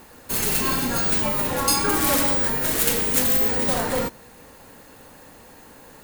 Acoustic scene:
cafe